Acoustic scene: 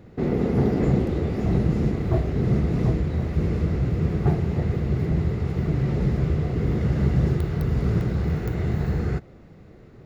subway